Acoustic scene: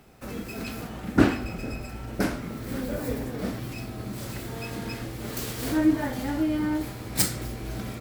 crowded indoor